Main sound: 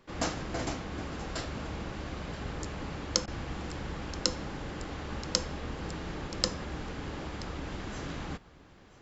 valve